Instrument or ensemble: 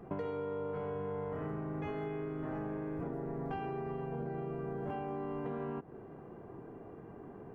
solo piano